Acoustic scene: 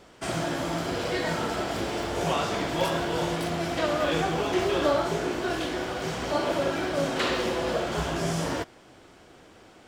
cafe